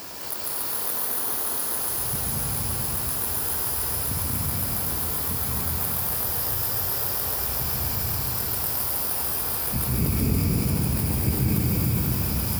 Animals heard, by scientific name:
Decticus verrucivorus